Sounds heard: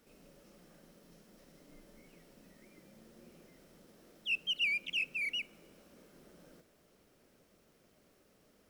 bird vocalization and bird call and bird song, bird, wild animals, animal